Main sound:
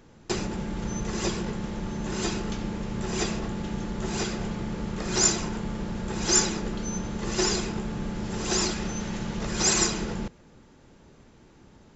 slide rail